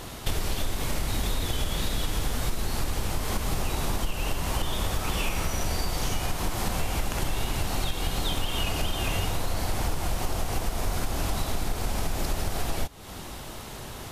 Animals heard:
Eastern Wood pewee, Ovenbird, Red-breasted Nuthatch, Scarlet Tanager, Veery